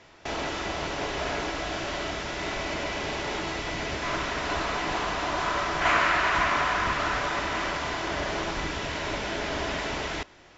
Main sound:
fan